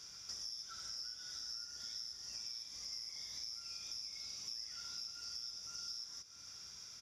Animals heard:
Black-faced Antthrush, Cinnamon-rumped Foliage-gleaner, Gray Antbird, Hauxwell's Thrush, Piratic Flycatcher, White-throated Toucan